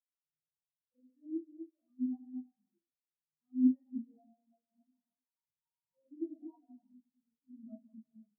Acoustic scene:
subway station